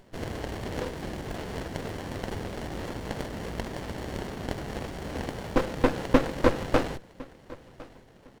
Soft rain with background noises
Recorded on Canon XF100 Camcorder with RODE NTG2 microphone